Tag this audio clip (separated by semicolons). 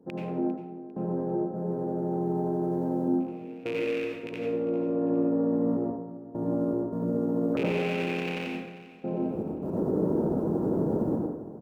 eerie; hip-hop; progression; serious